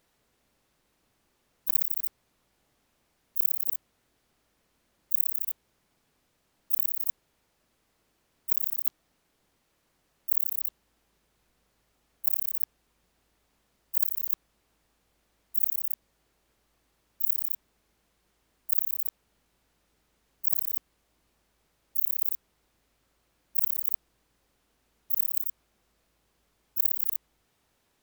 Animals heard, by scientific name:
Pachytrachis gracilis